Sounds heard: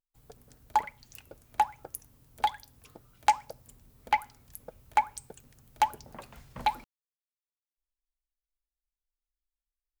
drip, liquid